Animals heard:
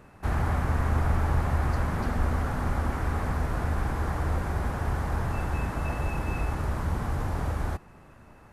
Tufted Titmouse